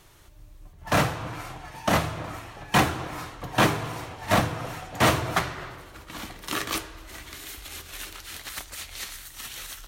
Cleaning my hands with paper